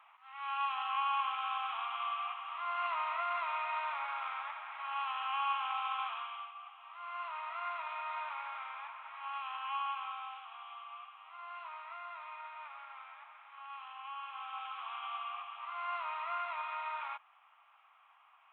Dark Medieval Female Background Vocal - Bbmin - 110bpm
background, cinematic, dark, eerie, emotional, female, girl, hip-hop, hiphop, medieval, rap, scary, serious, spooky, trap, trippy, vocal, voice, vox, woman